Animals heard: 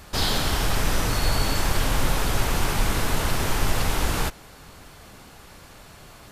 Black-throated Green Warbler, Ovenbird